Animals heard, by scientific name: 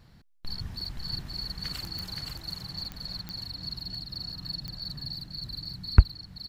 Gryllus pennsylvanicus